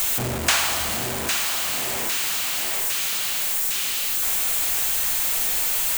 Impulse responses recorded while walking around downtown with a cap gun, a few party poppers, and the DS-40. Most have a clean (raw) version and a noise reduced version. Some have different edit versions.